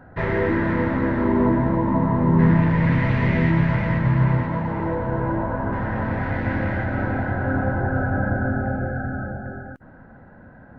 Layered pads for your sampler.Ambient, lounge, downbeat, electronica, chillout.Tempo aprox :90 bpm
ambient, chillout, downbeat, electronica, layered, lounge, pad, sampler, synth, texture